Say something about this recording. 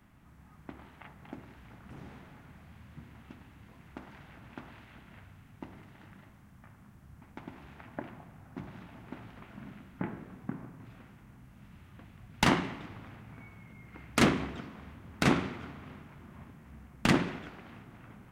FR.CTC.05.fireworks.1
loud, barking, dog, mzr50, sound, ecm907, field-recording, noise, bark, fireworks, explosion